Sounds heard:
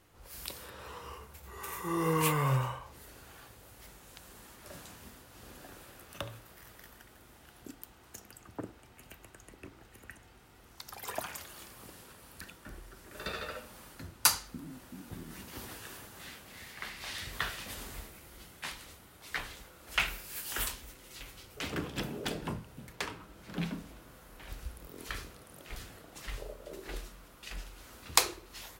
footsteps, light switch, window open close